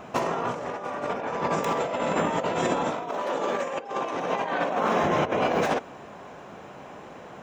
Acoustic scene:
cafe